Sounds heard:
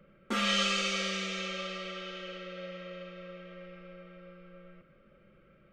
gong, percussion, musical instrument, music